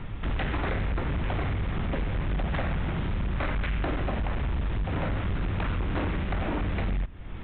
light rain at my Bangkok house recorded with a pair of Shure SM58. recorded simultaneously at two rooms in the house.
rain, shower, weather